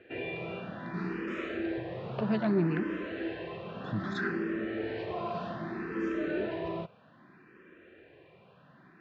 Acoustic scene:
cafe